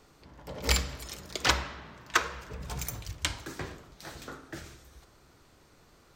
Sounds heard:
door open close, footsteps, keychain